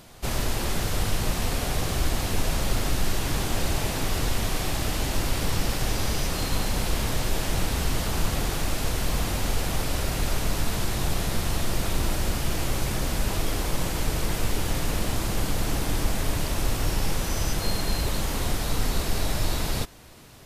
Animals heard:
Black-throated Green Warbler, Ovenbird